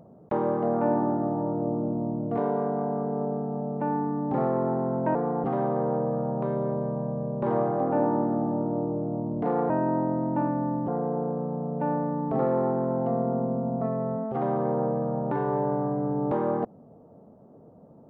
morning- epiano riff 1
Chords are D#maj7, Gm, F, Cm7. 120 bpm.
Progression, Chords, Soft, Chill, E-Piano, Piano, Preset, Lo-Fi, Full, Advanced, Bells